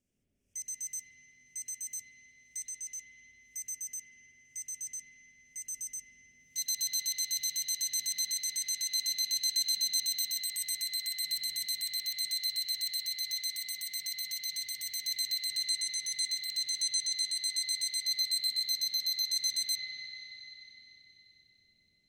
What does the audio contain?
Alarm2+NR
This version attempts to remove the recording noise from the iPod. My radio controlled projection alarm clock beeping loudly to wake you up! Starts off slow and then speeds up until I turn it off. Noise-reduced version also available.
alarm, alarm-clock, alert, beep, beeping, beeps, bleep, bleeping, bleeps, buzzer, clock, electronic, morning, wake, wake-up, warning